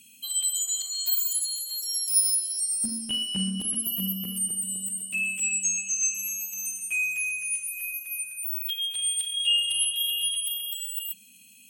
I found in this VSTi, if you change the program while a note is still playing it triggers a lot of interesting glitches.
arpeggio, glitch, error